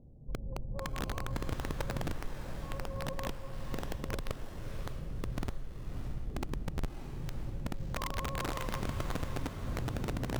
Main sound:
mosquito